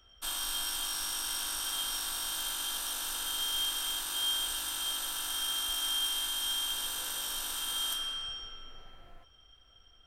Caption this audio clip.
8 School bell
school bell ringing
bell, ringing, school